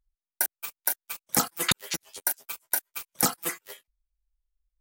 water drops
A loop made from a recorded waterdrops
loop, percs, rythm